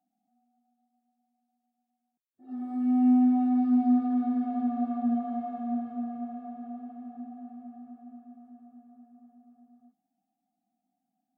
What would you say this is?
scary conch shell
alpenhorn, clarion, conch, conch-shell, creepy, dark, eerie, hades, haunted, hell, horn, horror, mountain, pyrenees, scary, swiss